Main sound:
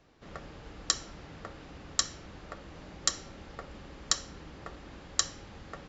valve